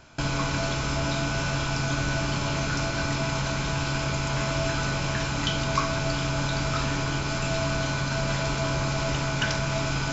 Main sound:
pump